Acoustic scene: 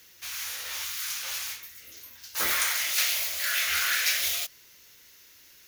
restroom